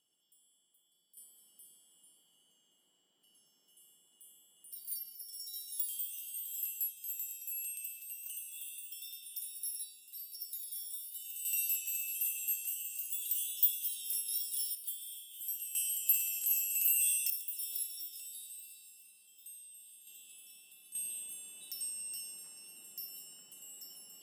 Key Chimes 08 Sections-Inc-Pitch
Close-mic of a chime bar made from various size house keys, strummed in small sections increasing in pitch. This was recorded with high quality gear.
Schoeps CMC6/Mk4 > Langevin Dual Vocal Combo > Digi 003
airy, chimes, ethereal, fairy, jingle, keys, magic, metallic, sparkle, spell, ting, tinkle, tinkles